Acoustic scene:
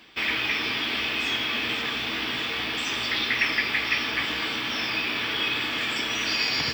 park